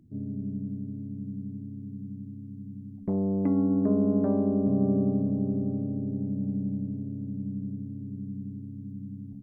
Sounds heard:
piano, keyboard (musical), musical instrument, music